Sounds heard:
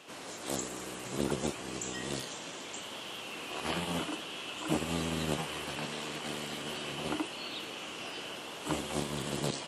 bird vocalization and bird call and bird song, bird, wild animals, animal